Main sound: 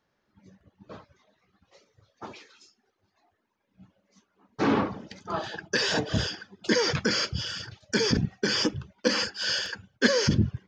cough